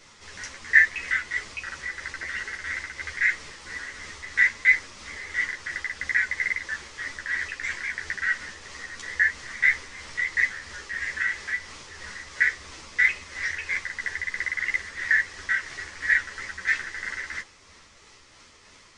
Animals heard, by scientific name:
Boana bischoffi, Sphaenorhynchus surdus